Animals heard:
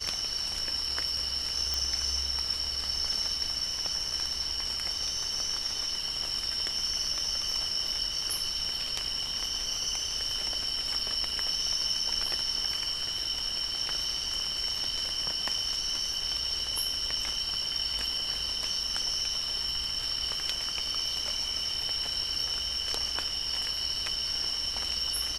White-eared Ground-Sparrow